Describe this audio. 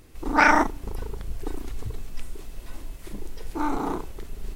kot miauczaco mruczacy [Cats purr meow]
Rozmowa z moją kocicą. Albo jej opowieść. A może prośba o przytulenie? O jedzenie?
[My cat's story. Is she asking for something? Maybe for a hug? Oe something to eat?]
ZOOM H5